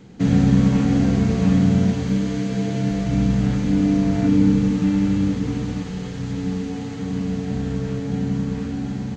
Looking out over the city, clouds looming.
ambient, lofi, glitch, drone, dreamy